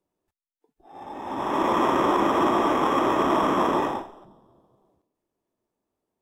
Steam escaping from a pressure cooker by opening the security valve. The recording was pitched down to less than 10 percent of the original speed, thus changing to a echoing sound which reminds of a spitfire dragon. Sony ECM-MS907, Marantz PMD671. Slight noise reduction.
blowing, dragon, fantasy, fire, magic, pressure, spitfire, steam